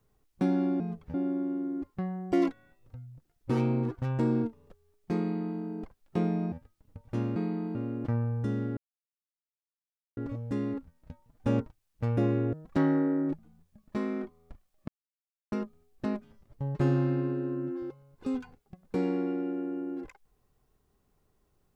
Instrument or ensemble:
acoustic guitar